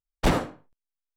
Getting hit in a video game. Overprocessing an own recording.
Edited with Audacity.
Plaintext:
HTML:
adventure, hit, pain